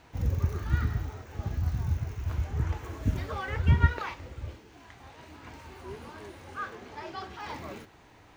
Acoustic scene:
park